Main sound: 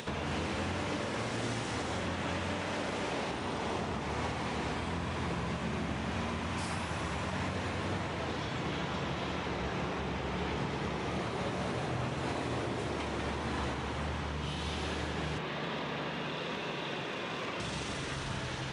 truck